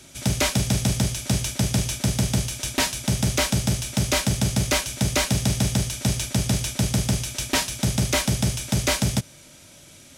amen loop 2
amen, drum, loop